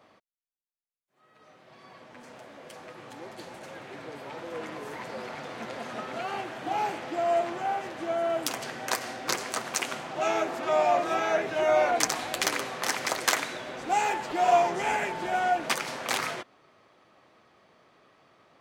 WALLA Ballpark Let's Go Rangers
This was recorded at the Rangers Ballpark in Arlington on the ZOOM H2. Crowd chanting, "Let's Go Rangers!"
crowd, sports